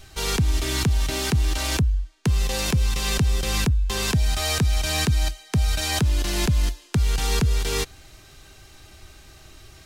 melody loop mix 128 bpm dance created in fl studio.
Electro, Music, Bass, 128, House, bpm, mix, Kick, Loop, EDM, Drum, Dance, Melody